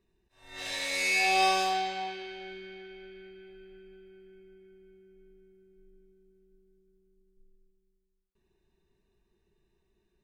Cymbal recorded with Rode NT 5 Mics in the Studio. Editing with REAPER.
percussion, china, sabian, splash, sound